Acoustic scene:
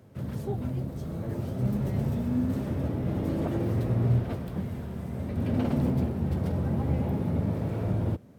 bus